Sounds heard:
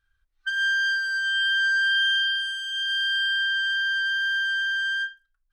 wind instrument and woodwind instrument, musical instrument, music